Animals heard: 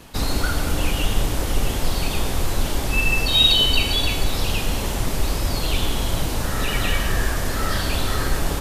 American Crow, Eastern Wood pewee, Hermit Thrush, Red-eyed Vireo